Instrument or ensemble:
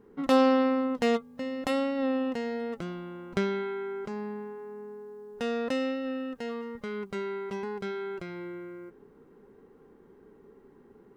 acoustic guitar